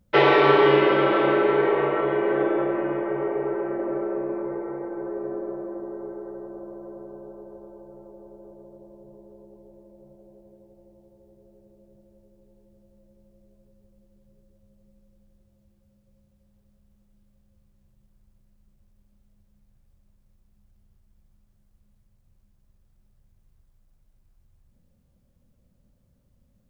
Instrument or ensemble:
gong